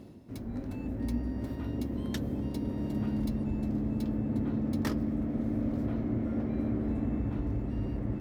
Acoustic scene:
car